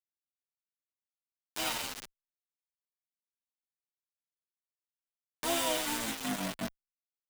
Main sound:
sigh